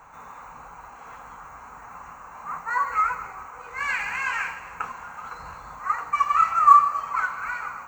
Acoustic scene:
park